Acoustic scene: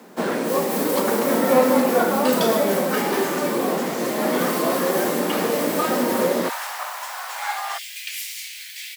restaurant